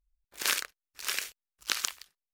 A selection of crispy spring onion sounds, suitable for sound effects. Recorded with a Sennheiser MKH60 microphone.
slice, bone, kitchen, Spring, foley, flesh, fresh, sennheiser, break, crunch, chop, rip, vegetables, gore, cut, Onion, horror